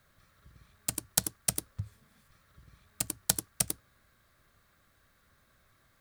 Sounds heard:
computer keyboard, typing, domestic sounds and home sounds